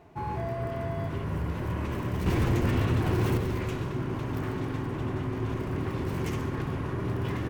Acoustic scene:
bus